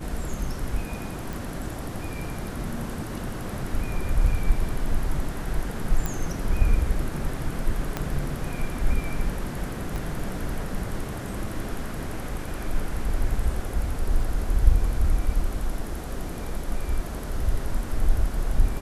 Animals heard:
unidentified bird